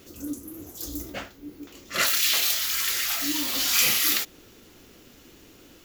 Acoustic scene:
kitchen